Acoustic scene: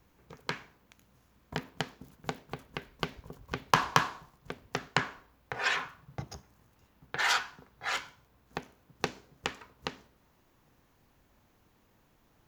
kitchen